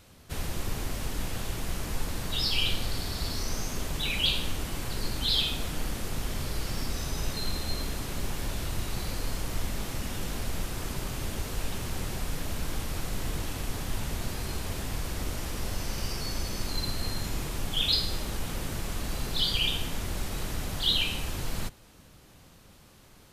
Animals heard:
Black-throated Blue Warbler, Black-throated Green Warbler, Red-eyed Vireo